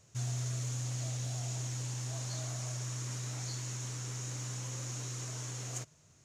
Temple Bell, Valley of the Temples
The bronze temple bell of the Byodo-in Temple in the Valley of the Temples Cemetery just outside Kaneohe, Hawaii. The bell was cast in Japan and had been installed in a free standing bell tower, as is customary in Japan, and can be rung by anyone who passes by. It's timbre and sound reminded me very much of the bronze bell in Hiroshima called the Peace Bell, which is in a tower directly across the river from the Technical School ruins.
bell, bronze, byodo-in, field, honolulu, kaneohe, oahu, recording, temple, temples, valley